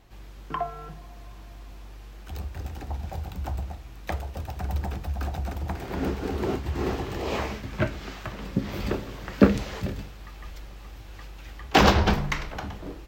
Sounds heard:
keyboard typing, phone ringing, window open close